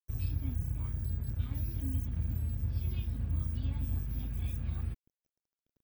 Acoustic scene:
bus